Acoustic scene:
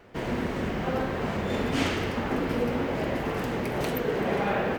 subway station